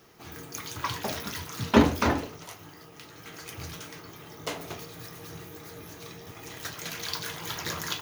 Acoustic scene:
restroom